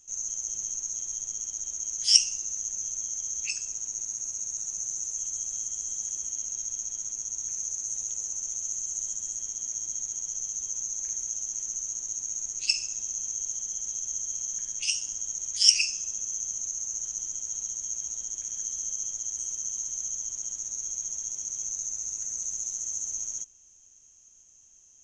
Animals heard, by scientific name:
Dendropsophus minutus, Leptodactylus podicipinus